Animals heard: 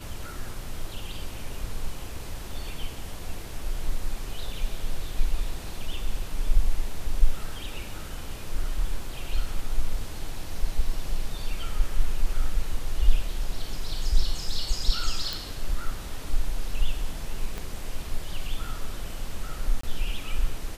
American Crow, Ovenbird, Red-eyed Vireo